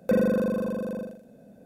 SonoKids-Omni 26
A collection of 27 samples from various sound sources. My contribution to the Omni sound installation for children at the Happy New Ears festival for New Music 2008 in Kortrijk, Belgium.
happy-new-ears, sonokids-omni